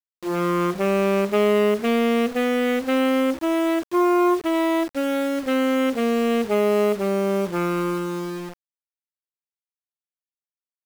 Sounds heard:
wind instrument and woodwind instrument, musical instrument, music